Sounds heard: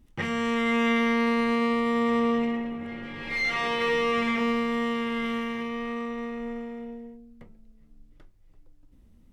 bowed string instrument, musical instrument, music